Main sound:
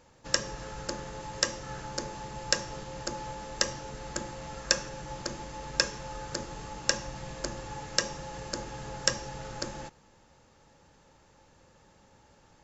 valve